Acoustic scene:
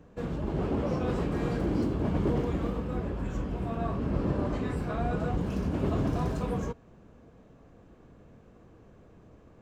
subway